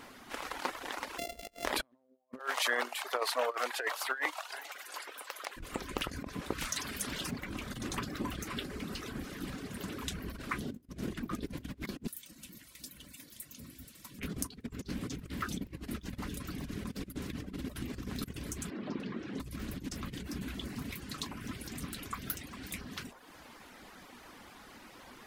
rain driveway tunnel drip 03
Water running through a concrete tube underneath my driveway, includes thunder and rain.
rain, stereo, thunder, tunnel, water